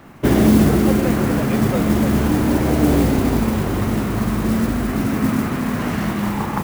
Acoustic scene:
street